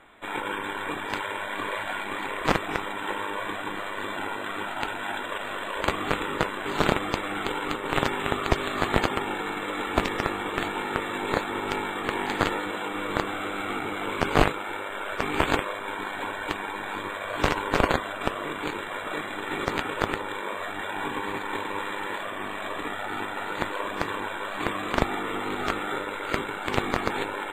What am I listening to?
A loop of static noises recorded on the AM band.